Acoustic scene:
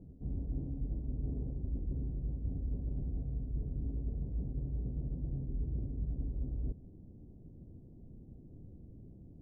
car